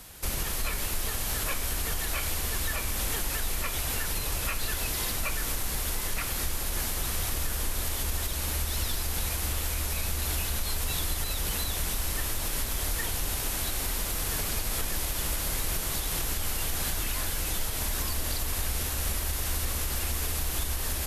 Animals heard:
Erckel's Francolin